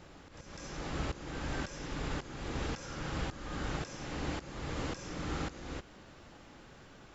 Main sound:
valve